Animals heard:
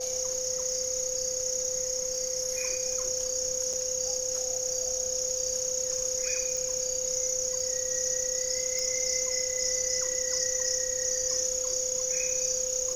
Black-faced Antthrush, Cinereous Tinamou, Gray-fronted Dove, Hauxwell's Thrush, Rufous-fronted Antthrush, unidentified bird